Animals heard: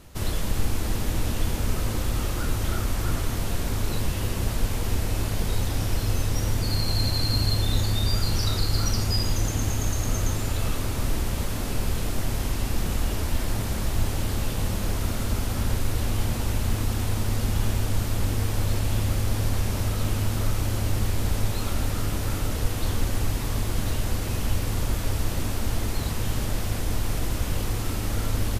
American Crow, Red-eyed Vireo, Winter Wren